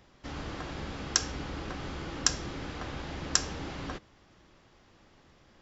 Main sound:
valve